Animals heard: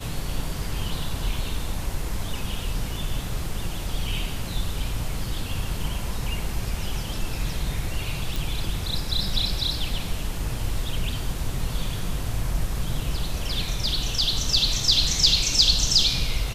Chestnut-sided Warbler, Eastern Wood pewee, Mourning Warbler, Ovenbird, Red-eyed Vireo, Rose-breasted Grosbeak